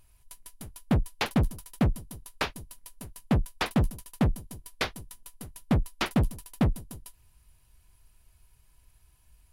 Drums loop Massive Groove 100BPM
100bpm, loop, drums